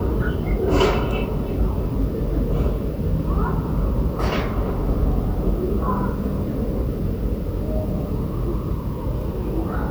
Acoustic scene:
residential area